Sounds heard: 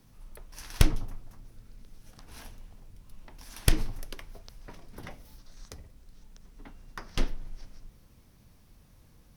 door, domestic sounds and home sounds